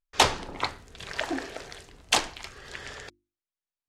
Meat Slap Guts Fall